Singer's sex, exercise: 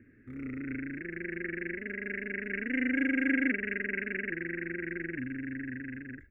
male, arpeggios